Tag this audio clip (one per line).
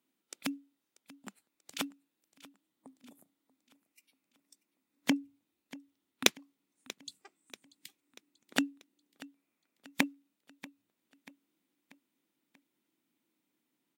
cork
twist
wine
open
pop
squeak
drink
bottle